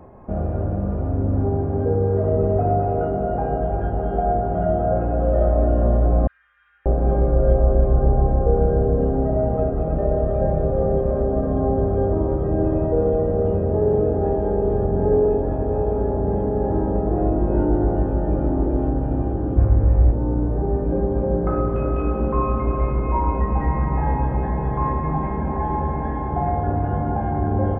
Sad Movie sounds 01
Cinematic, Film, Free, Movie, Sad, sound